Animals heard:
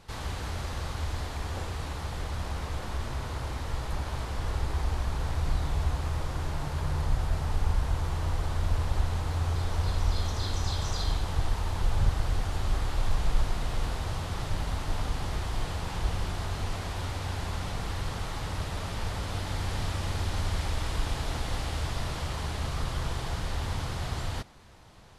Ovenbird, Red-winged Blackbird